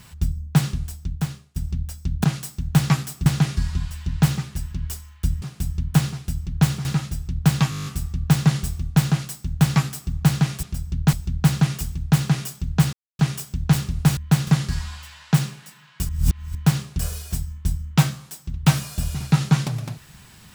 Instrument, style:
drum kit, rock